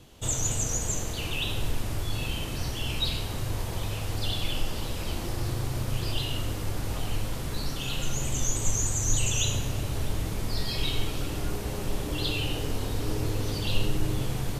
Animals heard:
Black-and-white Warbler, Ovenbird, Red-eyed Vireo, Wood Thrush